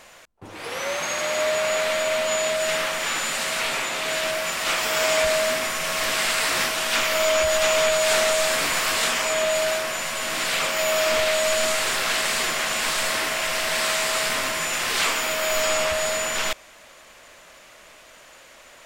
A Dyson vacuum cleaner being switch on and used at close proximity